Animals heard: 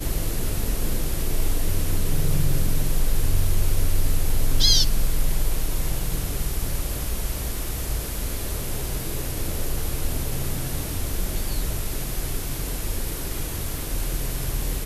Hawaii Amakihi